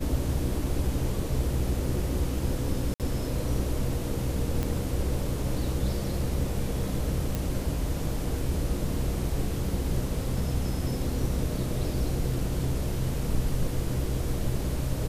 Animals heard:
Black-throated Green Warbler, Magnolia Warbler